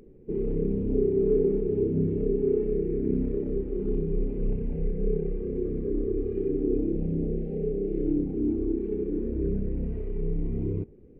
An ambient sound from the Sokobanned project.
zynaddsubfx, tangostudio, ladspa, sound, linux, studio, tango, jack-rack, ambient